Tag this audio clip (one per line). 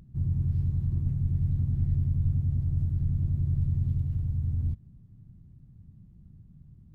binaural
fasttrain
ice
train